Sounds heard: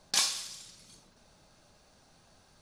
shatter, glass